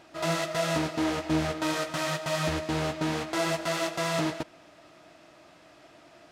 Cosmic Clip
dubstep, bigb, cosmic